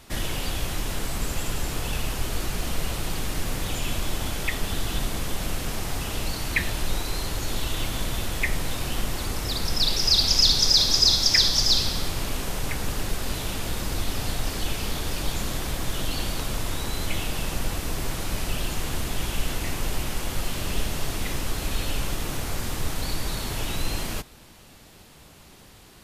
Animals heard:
Black-capped Chickadee, Eastern Wood pewee, Hermit Thrush, Ovenbird, Red-eyed Vireo